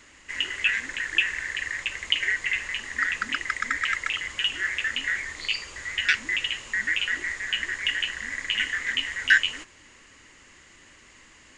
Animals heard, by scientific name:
Boana bischoffi, Dendropsophus minutus, Leptodactylus latrans, Sphaenorhynchus surdus